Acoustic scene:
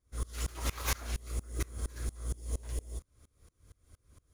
kitchen